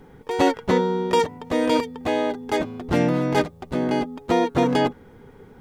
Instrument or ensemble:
acoustic guitar